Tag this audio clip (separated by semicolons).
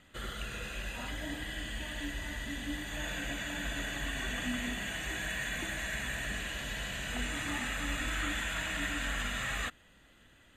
Falling; Liquid; Sink; Water